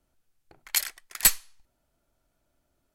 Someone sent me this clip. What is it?
De-cocking semi automatic shotgun quickly
Shotgun, Semi-Automatic